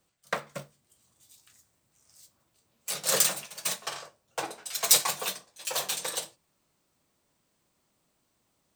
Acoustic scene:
kitchen